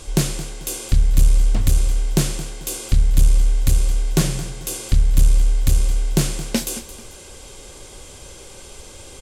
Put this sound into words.
Stone Beat (120)
A common 120 bpm beat with a slow stoner feeling, but also a downtempo trip-hope texture.
svayam
hydrogen, rhythm